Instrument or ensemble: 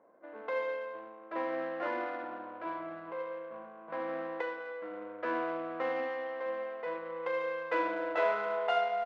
solo piano